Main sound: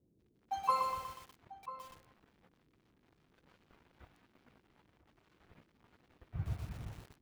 sniff